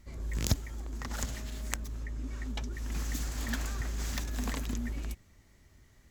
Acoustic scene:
car